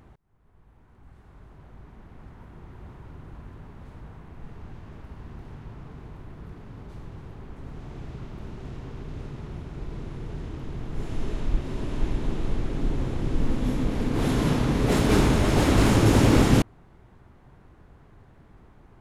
0309 Train over bridge from below 3
Train, metro passing over the bridge, recording from below the bridge.
20120616
field-recording, korea, metro, seoul, train